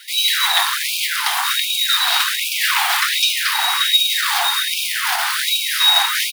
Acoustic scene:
subway station